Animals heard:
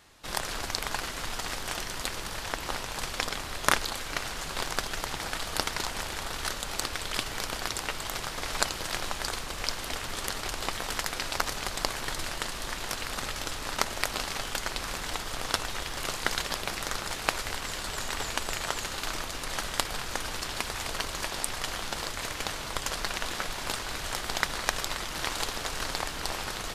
Black-and-white Warbler